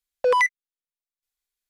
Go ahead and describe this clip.
Simple Computer Beep 1
Simple, Count, Computer, Robot, Beep, Arcade, Numbers, Counting, 1, Countdown